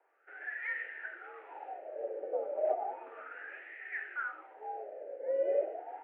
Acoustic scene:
crowded indoor